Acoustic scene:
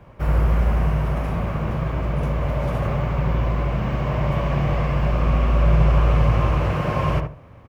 street